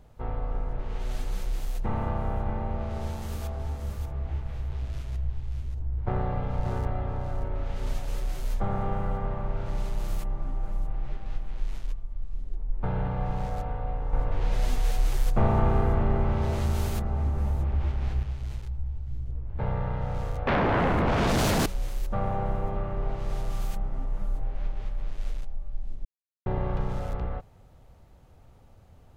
Psychopath Music
Title: Can't control
Genre: Drama
I was experimenting with the worst mode(scale) and it turns out to be the worst lol. Well, uneven scale makes it unique to the psychopath genre.